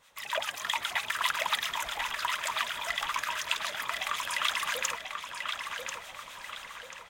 babble brook
A lovely walk through the woods behind Kennack Beach in Cornwall, following the stream, down to the beach, i stopped, in amongst the trees, to record it...
recorded on my Nikon D32oo camera using external Sony stereo mini microphone..